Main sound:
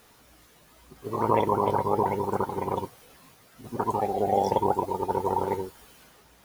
throat clearing